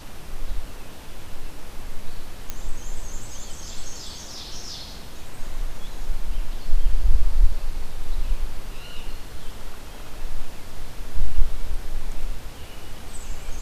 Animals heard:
American Robin, Black-and-white Warbler, Blue Jay, Ovenbird, Pine Warbler, Rose-breasted Grosbeak